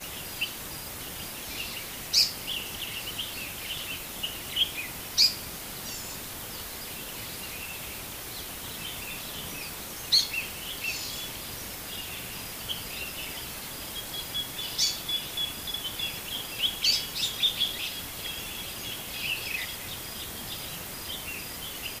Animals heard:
Nubian Woodpecker